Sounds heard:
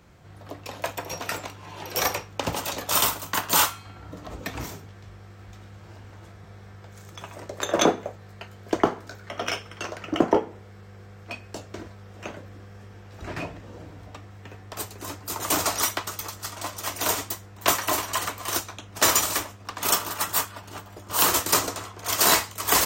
cutlery dishes, microwave, wardrobe drawer open close